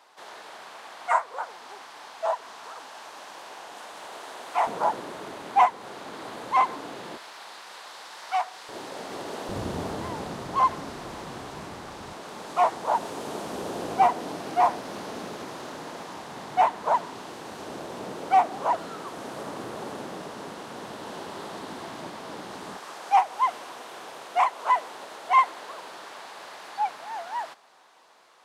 Recorded at the beach of west coast, in northern Denmark. A lot of waves, some people in the water and a dog barking, not far away from the mics. Sony HI-MD walkman MZ-NH1 minidisc recorder and two Shure WL183